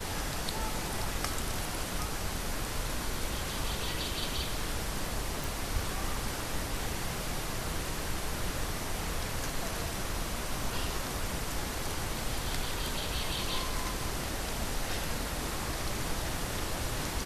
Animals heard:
Cinnamon Bracken-Warbler